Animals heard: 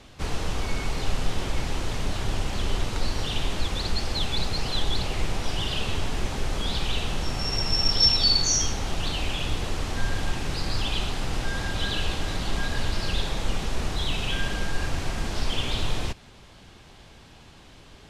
Black-throated Green Warbler, Blue Jay, Common Yellowthroat, Red-eyed Vireo